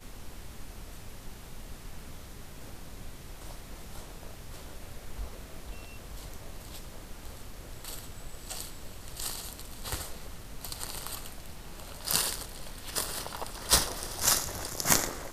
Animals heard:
Blackpoll Warbler